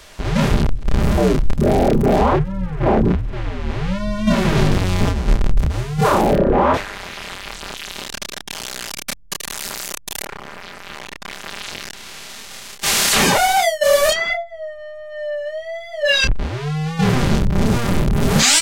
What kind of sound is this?
Cloudlab-200t-V1.2 for Reaktor-6 is a software emulation of the Buchla-200-and-200e-modular-system.
Emulation, 200t, That, 2, Native, Reaktor, Cloudlab, Instruments, Runs, 6, Buchla, V1, Software